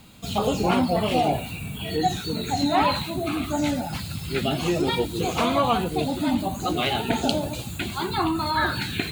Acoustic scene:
park